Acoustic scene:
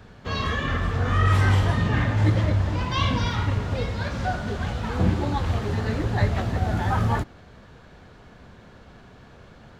residential area